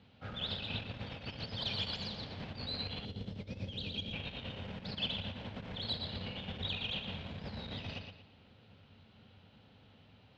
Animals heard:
American Crow, Black-throated Blue Warbler, Chestnut-sided Warbler, Red-eyed Vireo, Rose-breasted Grosbeak